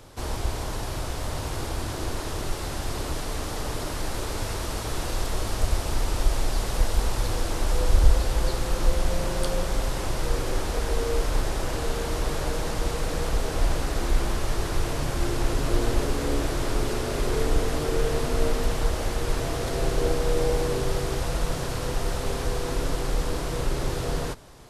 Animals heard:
American Goldfinch